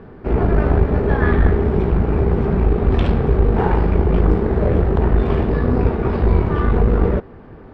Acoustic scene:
residential area